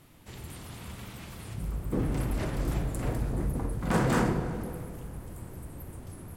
Bike on Bridge 1
A bicycle passes by on the wooden bridge underneath and behind the microphone perspective. My gains were turned up to capture the bats so this was loud enough to get hit by the limiter on the mixpre, still sounds pretty cool tho.
From a recording made underneath the 'Congress Bridge' in Austin Texas which is home to a large bat colony.